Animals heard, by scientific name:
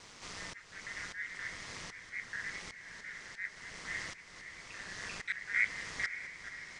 Boana bischoffi